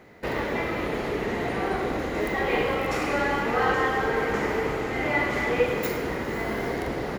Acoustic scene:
subway station